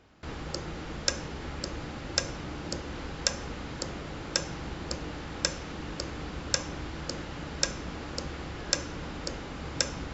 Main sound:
valve